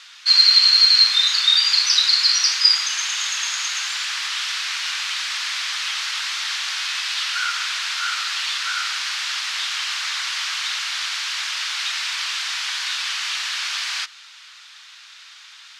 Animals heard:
American Crow, Winter Wren